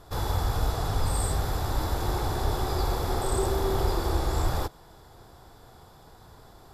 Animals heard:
American Goldfinch, Cedar Waxwing